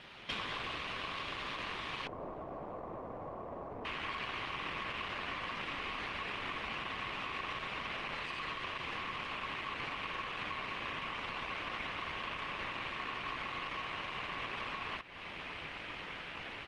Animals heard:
Ovenbird, Winter Wren, Wood Thrush